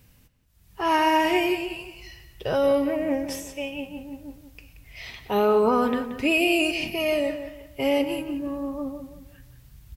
'I don't think I want to be here any more'
A female voice singing a line that could be used in a song. :) (Sorry for lack of detail, I'm pretty busy nowadays)